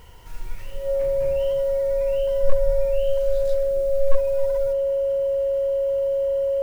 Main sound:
mosquito